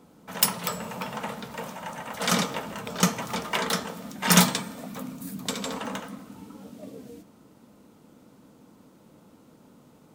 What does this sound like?
Shopping cart - carriage, medium speed
Shopping cart basket being pushed at medium speed